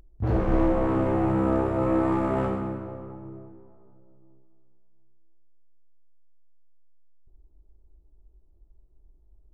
The epic and ominous orchestral "BRRRRRRRRRM" sound often found in movie trailers, such as Inception, Shutter Island and Prometheus. I've nicknamed it the 'Angry Boat'.
This is Angry Boat sound 3, which is in B-flat minor and has added distortion to give it the deepest, most foreboding sound of the bunch.
Made with Mixcraft.